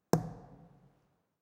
Recordings of different percussive sounds from abandoned small wave power plant. Tascam DR-100.
ambient, drum, field-recording, fx, hit, industrial, percussion, plastic